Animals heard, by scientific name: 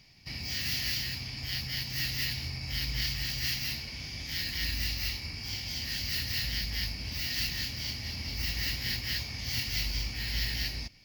Pterophylla camellifolia